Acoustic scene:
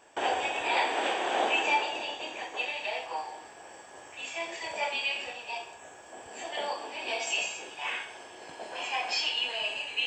subway